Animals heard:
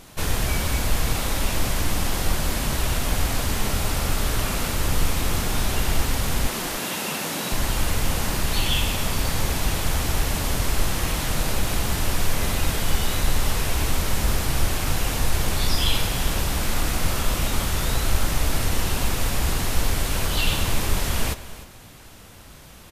Eastern Wood pewee, Hermit Thrush, Red-eyed Vireo